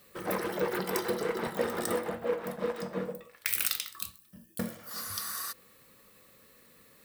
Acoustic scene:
restroom